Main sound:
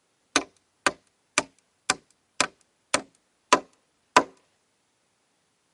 hammer